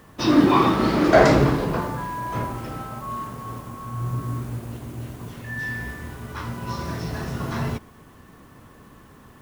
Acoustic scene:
elevator